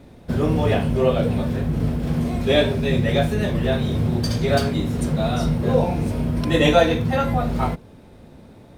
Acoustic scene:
restaurant